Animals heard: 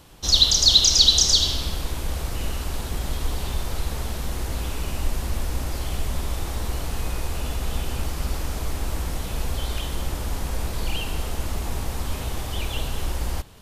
Hermit Thrush, Ovenbird, Red-eyed Vireo